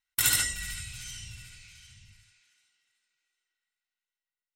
Parry SFX Idea
Some special sound effect for a move or something... Right